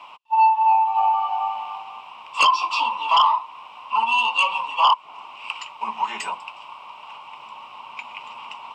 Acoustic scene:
elevator